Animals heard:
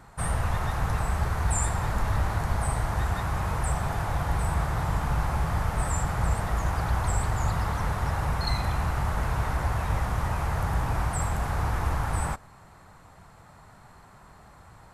Blue Jay, White-throated Sparrow